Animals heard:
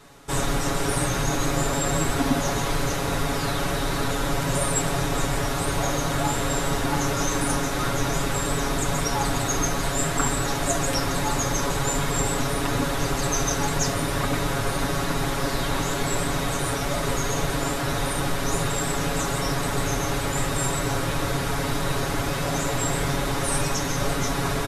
Steely-vented Hummingbird